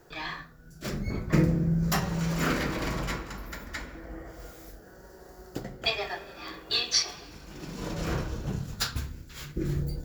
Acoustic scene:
elevator